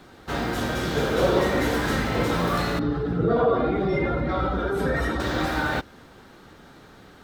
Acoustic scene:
cafe